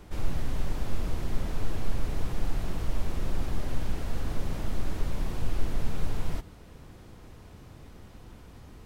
Brown Noise 10 seconds
Brown, Noise, Radio